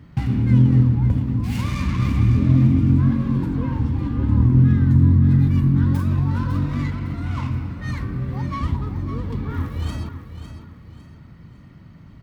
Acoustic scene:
park